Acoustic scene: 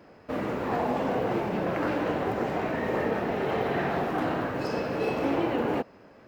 crowded indoor